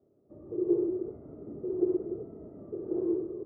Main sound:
slide rail